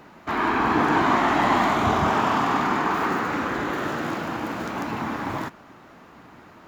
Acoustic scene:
street